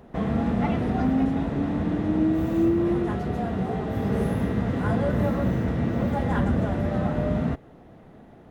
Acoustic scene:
subway